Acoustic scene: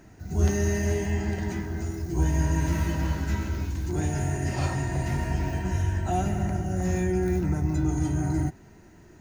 car